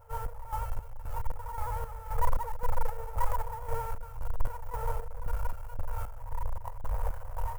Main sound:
mosquito